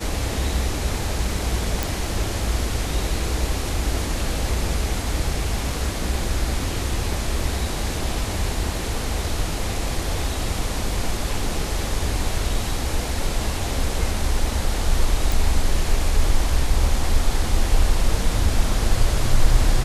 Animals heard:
Eastern Wood-Pewee